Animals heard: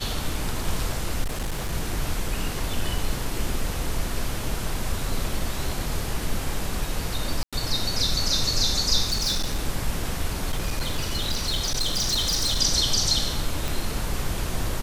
Eastern Wood pewee, Hermit Thrush, Ovenbird, Swainson's Thrush